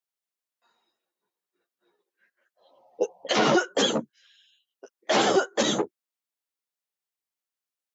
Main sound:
cough